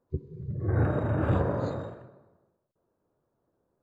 Rock Sound Effect made with porcelain and rough ground.
sfx, fx, soundeffect, effect